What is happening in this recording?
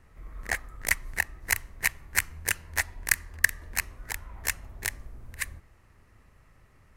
mySound AMSP 02
Sounds from objects that are beloved to the participant pupils at the Ausiàs March school, Barcelona. The source of the sounds has to be guessed.
AusiasMarch, Barcelona, CityRings, mySound, Spain